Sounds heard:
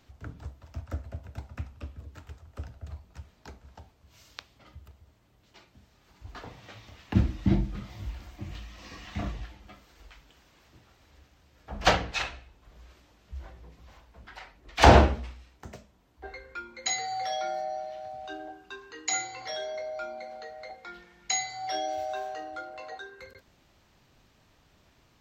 bell ringing, door open close, footsteps, keyboard typing, phone ringing